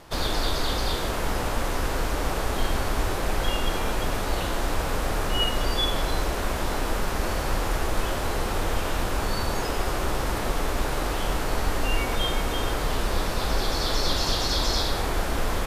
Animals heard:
Hermit Thrush, Ovenbird, Red-eyed Vireo